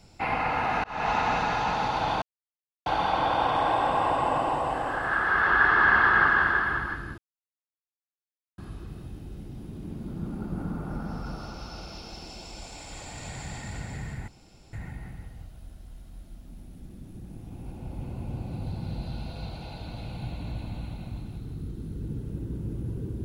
mosters of the abyss (PS)
Isn't Paulstrech a wonderfull program? Demons seem to talk angrily backwards in this sound stretched with Paulstretch.
demon, devil, evil, guttural, horror, paulstretch, processed, scary, streched-sounds, supernatural, synthetic, synthetic-vocal